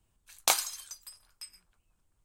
Bottle Smash FF150
1 light quick beer bottle smash, hammer, liquid-filled
Bottle-Breaking, Bottle-smash, light